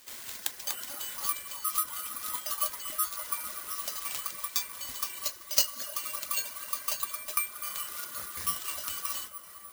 goat-bells
field-recording goat bells ambient
recorded with sony 1000 dv camcorder
in kalamata Greece